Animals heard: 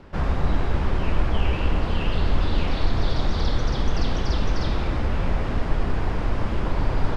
Eastern Wood pewee, Ovenbird, Scarlet Tanager